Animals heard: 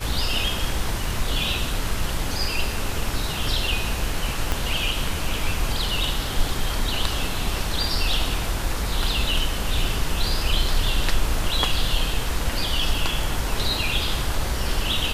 Red-eyed Vireo